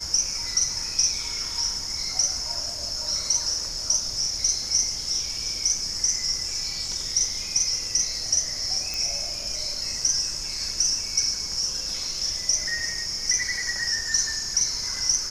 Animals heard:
Black-capped Becard, Black-faced Antthrush, Dusky-capped Greenlet, Hauxwell's Thrush, Plumbeous Pigeon, Thrush-like Wren, unidentified bird